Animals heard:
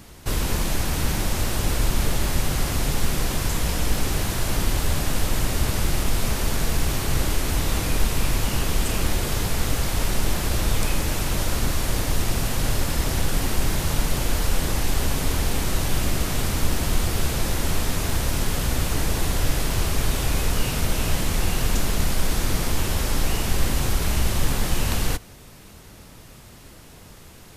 Black-throated Green Warbler, Scarlet Tanager